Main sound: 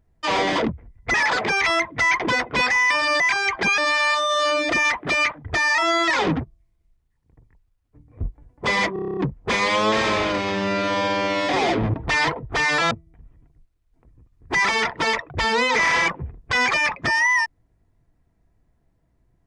guitar